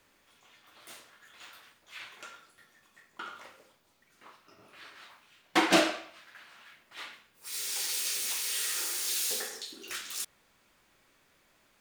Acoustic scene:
restroom